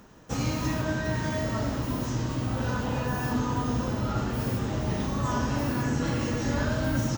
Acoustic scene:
cafe